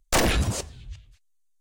pulse rifle 1
more of my lazer gun collection I made using fl studio. Trust me ....You're gonna WANT these ;)
sci-fi, weapons